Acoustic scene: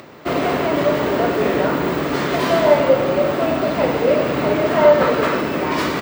restaurant